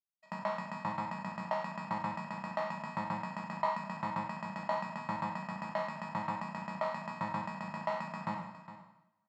pss-130 rhythm 16beat
A loop of the 16-beat rhythm from a Yamaha PSS-130 toy keyboard. Recorded at default tempo with a CAD GXL1200 condenser mic.